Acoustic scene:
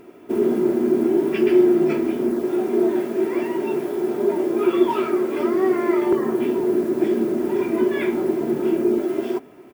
park